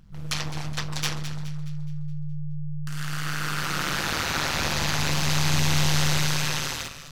Click Clack and Delay
Click clack of a broken plastic Nerf Gun. But then... an experiment, multiple delay effects, making it sound like some mechanical-magical cloud.
Recorded with Zoom H2. Edited with Audacity.
clack, click, delay, effect, epic, plastic, sound